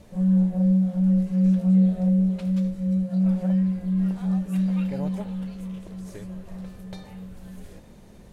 STE-006-tibetanbowls-lisbon
Testing some tibetan bowls in a flea-market in Lisbon.
city, field-recording, flea-market, lisbon, portuguese, soundscape, street, tibetan-bowl, voices